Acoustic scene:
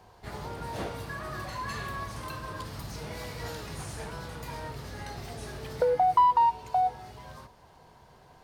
restaurant